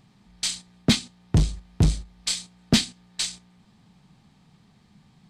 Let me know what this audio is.
recording of a beat from a thomas organ, recorded with an old RCA ribbon Mic to DAT. sampled and looped with a k2000
acoustic, analog, beat, loop